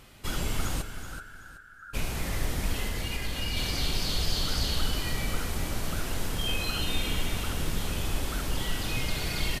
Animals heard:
American Crow, Blackburnian Warbler, Ovenbird, Rose-breasted Grosbeak, Wood Thrush